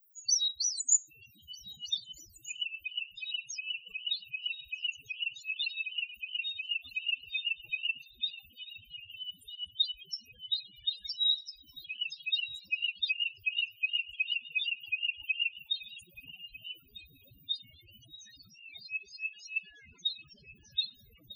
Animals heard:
Pygmy Batis, Village Weaver, Yellow-breasted Apalis